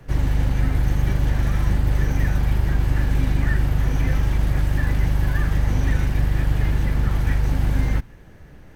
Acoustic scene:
bus